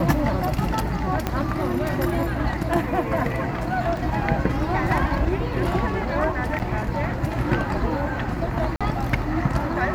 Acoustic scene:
park